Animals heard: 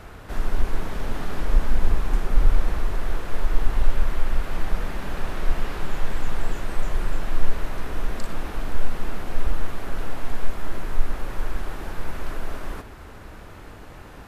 Blackburnian Warbler